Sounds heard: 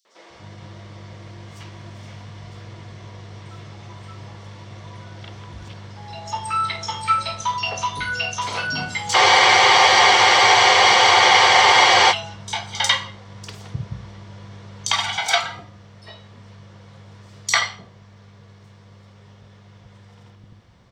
cutlery dishes, footsteps, microwave, phone ringing, wardrobe drawer open close